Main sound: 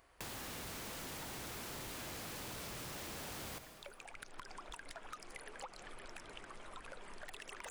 stream or river